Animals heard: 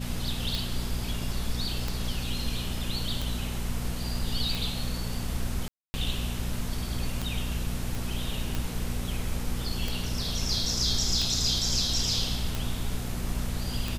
Eastern Wood pewee, Ovenbird, Red-eyed Vireo